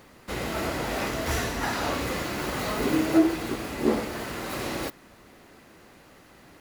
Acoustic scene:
restaurant